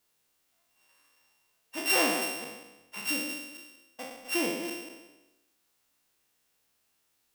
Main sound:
sneeze